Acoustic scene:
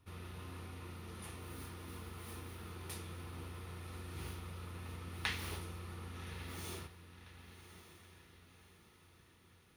restroom